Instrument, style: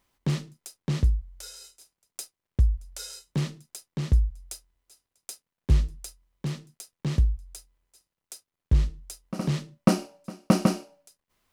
drum kit, reggae